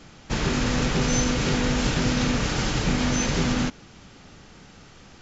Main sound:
slide rail